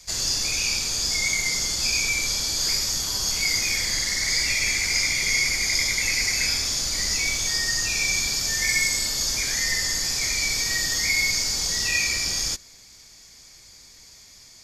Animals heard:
Cinnamon-throated Woodcreeper, Hauxwell's Thrush, Little Tinamou, unidentified bird